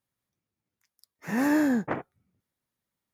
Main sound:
sniff